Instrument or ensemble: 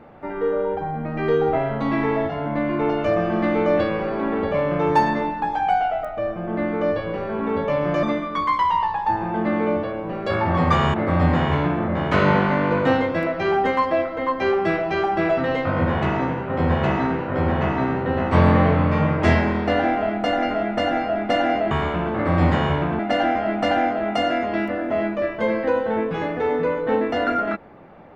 solo piano